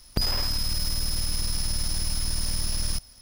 Electronic hum/buzz noises from the Mute Synth 2.
analogue, buzz, electronic, hum, Mute-Synth-2, Mute-Synth-II, noise